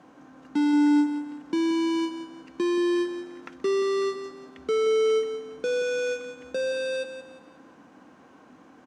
Square Scale
Classic 8 bit game sound sscu